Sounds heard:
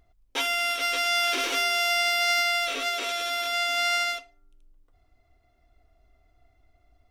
bowed string instrument, musical instrument, music